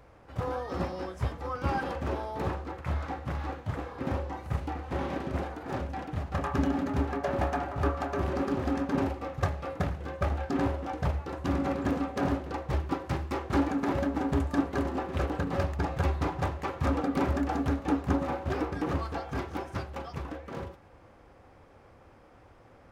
African singer and drummers playing with audience in the street.
This audio file is one of the recordings I made in the streets of Nanterre (suburb of Paris, France), during the “fête de la musique 2022”, which is an outdoor music festival held in our country every year on June 21st.
Here, one can hear some African drummers playing while their leader is singing a traditional style song, making the audience repeat his lyrics. In the background, one can also hear voices from people watching the performance.
Thanks to the ‘’Ensemble de percussions africaines du Conservatoire de Musique de Nanterre’’ for giving me the opportunity to record this file.
Recorded in June 2022 with an Olympus LS-P4 (internal microphones, TRESMIC system on).
Fade in/out and high pass filter at 140Hz -6dB/oct applied in audacity.